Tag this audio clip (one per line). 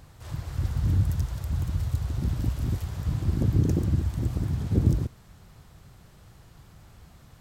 nature
field-recording
forest
wind
soundscape